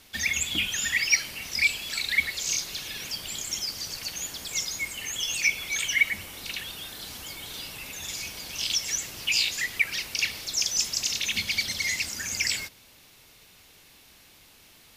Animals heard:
White-browed Sparrow-Weaver